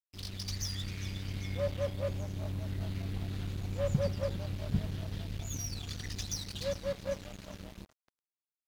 a Serin sings close, then enters a distant Hoopoe call, an airplane, other birds (Great Tit, Blackbird, Serin, Sparrow), flies, distant detonations... Recorded in Pine-Wild Olive forest-Scrub near Puebla del Río, S Spain (Doñana area). I like a lot the weird screeching sound you can hear several times in this recording (1:10-1:30) but can make no suggestion as to source. Can you help? ME66 + MKH30 mics to Shure FP24 and Iriver H120, M/S decoded
ambiance, hoopoe, spring, serin, field-recording, south-spain, birds, nature